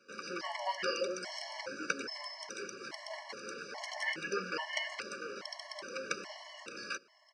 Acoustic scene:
crowded indoor